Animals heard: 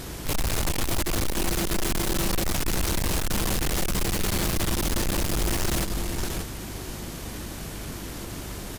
Black-throated Green Warbler